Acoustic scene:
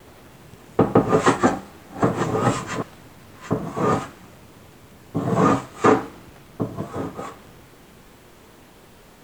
kitchen